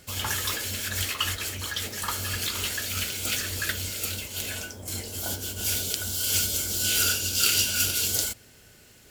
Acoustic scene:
kitchen